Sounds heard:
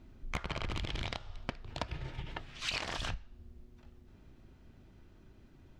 domestic sounds and home sounds